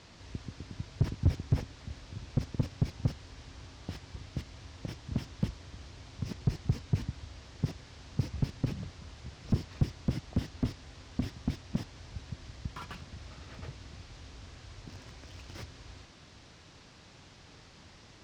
Me tapping a series of objects on a block of heavy, toothy paper. A pencil eraser, metal nail file, empty straw wrapper, a metal hole-punch, and a crinkled wadded up paper.